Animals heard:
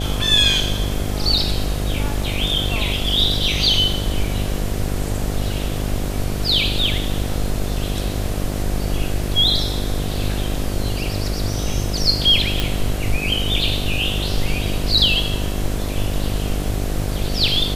Black-throated Blue Warbler, Blue Jay, Blue-headed Vireo, Red-eyed Vireo, Scarlet Tanager